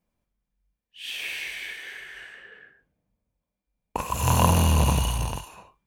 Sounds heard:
breathing, respiratory sounds